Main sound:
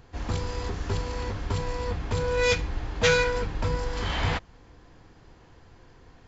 slide rail